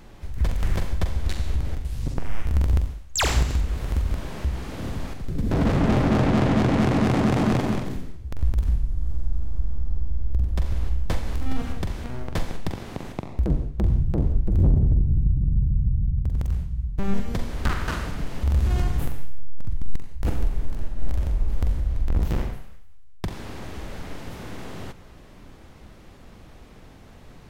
1st version of random patch 64
artificial, random